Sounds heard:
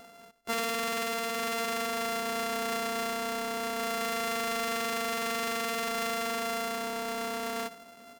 trumpet, brass instrument, musical instrument, music